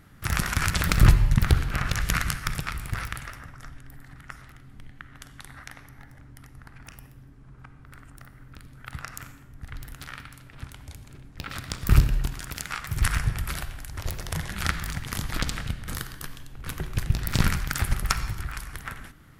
Rocks Crumbling from room or cave
This is a sound to emulate cracks on a wall as they happen or rocks falling off a cave or earthquake aftermath.
Simply by holding my Olympus ws600 against a lamp with beeds and crumbling hard plastic on the other then I uploaded the file to audicity and added the Gverb effect to make it sound from a short distance and converted the file to mono as well :)